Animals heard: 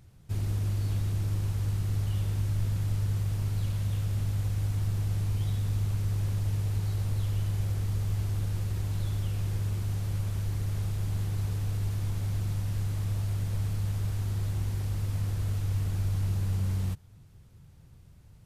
Blue-headed Vireo